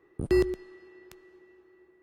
Just another beep, I love it.